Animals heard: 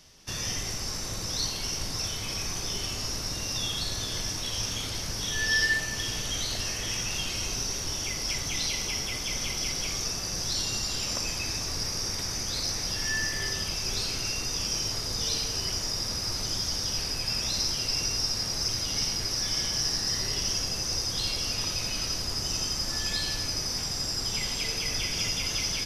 Black-billed Thrush, Boat-billed Flycatcher, Buff-throated Saltator, Striped Cuckoo, Thrush-like Wren, Undulated Tinamou, White-winged Becard, unidentified bird